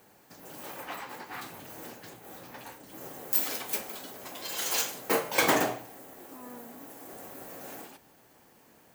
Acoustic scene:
kitchen